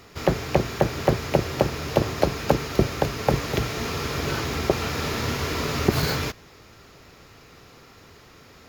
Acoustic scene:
kitchen